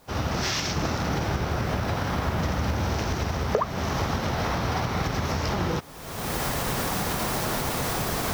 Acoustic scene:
residential area